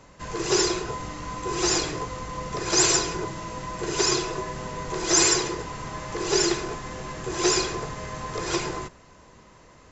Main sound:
slide rail